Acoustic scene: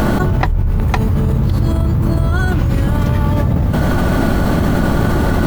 car